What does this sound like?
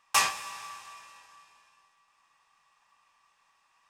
Sawh 00 cymbal
Modified saw sound.
clash, techno